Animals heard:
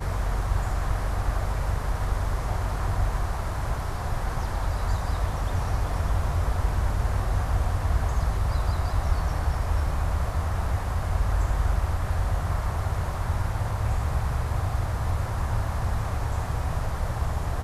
American Goldfinch